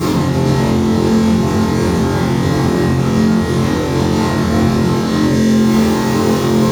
inside of the Paris metro.
doors, metro, people, subway, talking, urban